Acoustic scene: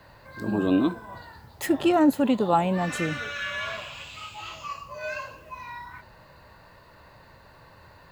park